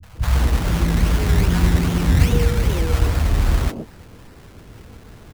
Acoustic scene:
street